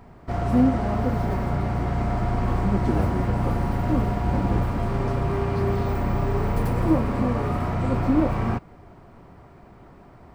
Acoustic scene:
subway